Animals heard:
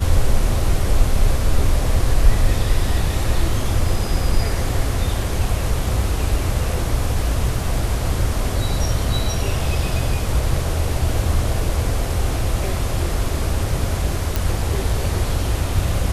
Song Sparrow